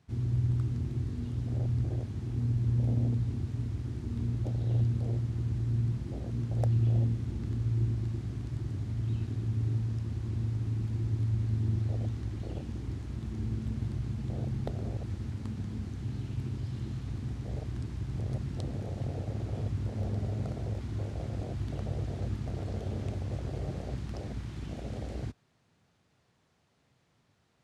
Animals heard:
Red-eyed Vireo